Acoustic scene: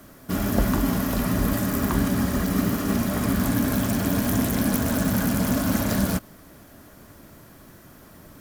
kitchen